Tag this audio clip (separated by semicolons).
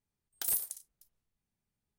coins; videogame